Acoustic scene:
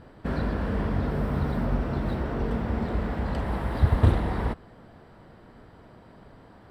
residential area